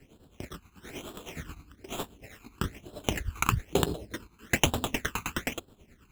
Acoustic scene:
kitchen